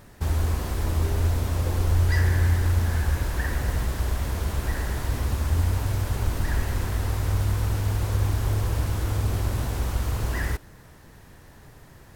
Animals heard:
American Crow